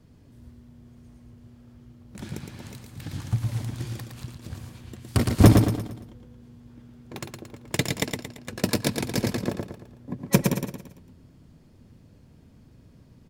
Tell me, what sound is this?
locked box
Banging open a trunk locked by metal lock